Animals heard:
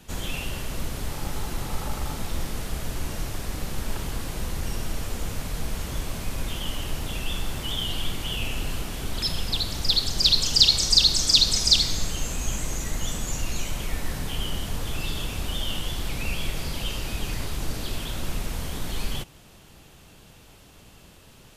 Black-and-white Warbler, Hairy Woodpecker, Ovenbird, Red-eyed Vireo, Rose-breasted Grosbeak, Scarlet Tanager